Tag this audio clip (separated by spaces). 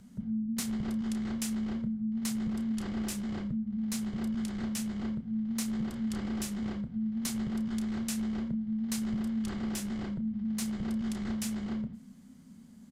experimental glitch-hop loop monome recordings rhythm undanceable